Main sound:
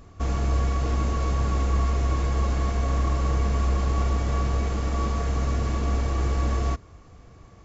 fan